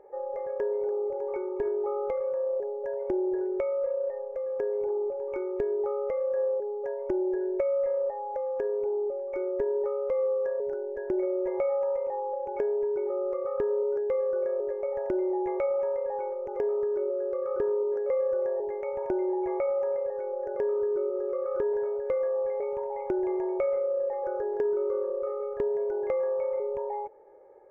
A soothing bell drum chained through delay and a stereo phaser. The delay time is modulated by an odd-length clock trigger via the 8FACE preset sequencer.
ambient, vcv-rack, modular-synthesis, modular, melodic, synthesis, drone